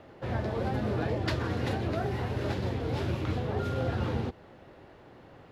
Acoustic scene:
crowded indoor